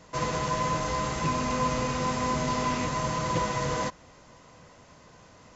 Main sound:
slide rail